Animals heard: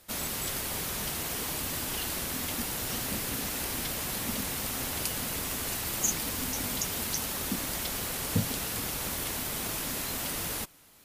Speckle-fronted Weaver